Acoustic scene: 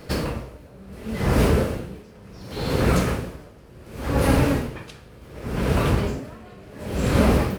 subway station